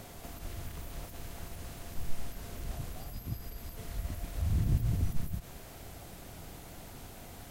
A walk through a flea market near Oakdale Pennsylvania. Recorded with a home-made binaural microphone.